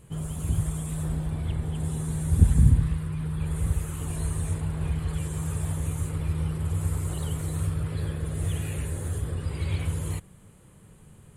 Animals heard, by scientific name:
Atrapsalta corticina